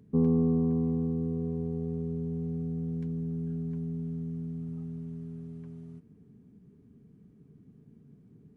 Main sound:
guitar